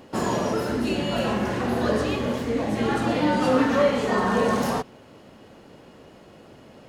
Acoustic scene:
crowded indoor